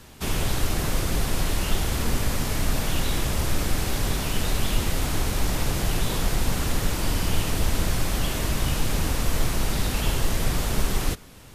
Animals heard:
Red-eyed Vireo